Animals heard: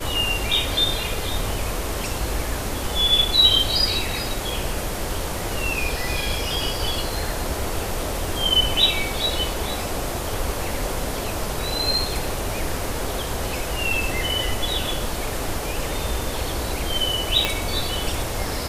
Hermit Thrush, Orange-crowned Warbler